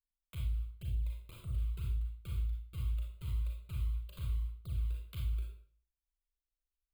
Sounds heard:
drum kit, percussion, musical instrument, music